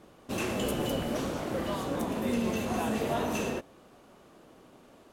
Ambiance d'un salon marchand, en France.
Atmosphere of a trade show, in France.
general-noise, atmosphere, soundscape, atmos, background-sound, background, noise, sounds, atmo, effect, ambiance, ambience, ambient, sound